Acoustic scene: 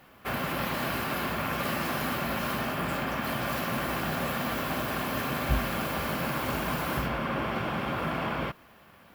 kitchen